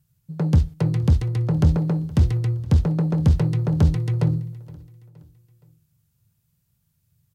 a Balearic disco electronic drum-loop. Inspired by the Happy Mondays.
made on Direct wave (a multi-sampler VST plugin by Image Line ), running FL Studio as a host.